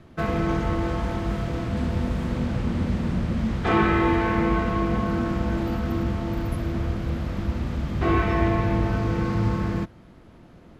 Big Ben at 6
London's Big Ben at six o'clock recorded from Parliament Square. Lots of traffic around, so the bell is not really sticking out. Recorded with Zoom H4 on-board mikes